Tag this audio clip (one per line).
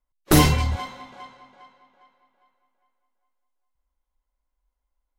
chord
cinematic
dissonant
drama
dramatic
ensemble
film
guitar
haunted
hit
horror
loud
moment
movie
musical
orchestral
realization
reveal
scary
short
spooky
stab
sting
stinger
suspense
terror
thrill